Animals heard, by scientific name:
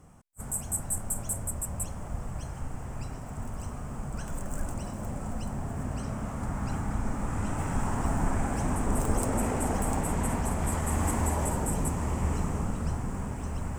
Yoyetta celis